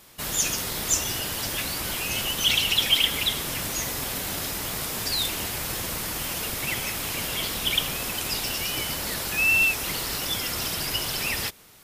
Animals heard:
Blue-naped Mousebird, Common Bulbul, Speckled Mousebird